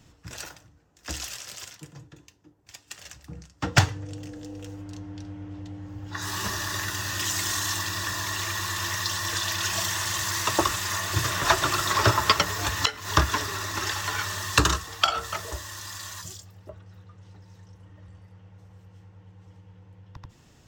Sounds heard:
cutlery dishes, microwave, running water